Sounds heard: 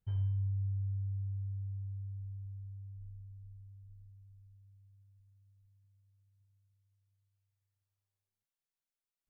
keyboard (musical), musical instrument, music